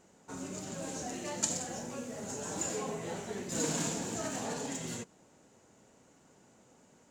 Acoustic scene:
cafe